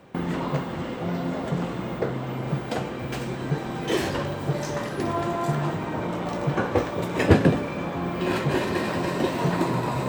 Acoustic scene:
cafe